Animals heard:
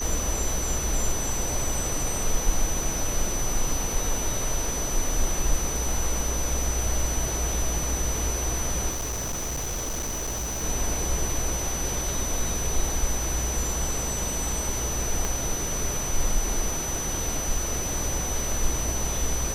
Golden-crowned Kinglet